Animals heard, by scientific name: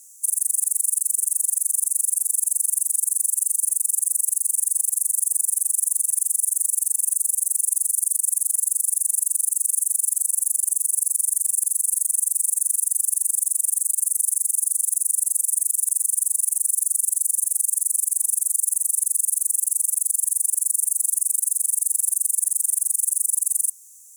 Tettigonia cantans